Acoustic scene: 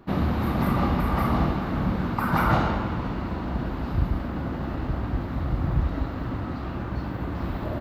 subway station